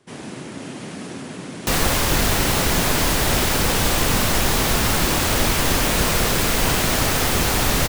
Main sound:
wind